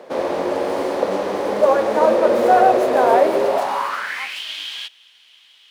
A recording at Vauxhall bus station in london